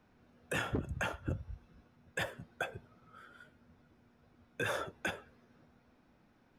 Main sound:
cough